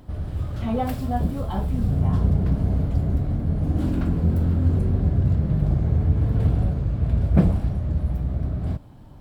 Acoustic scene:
bus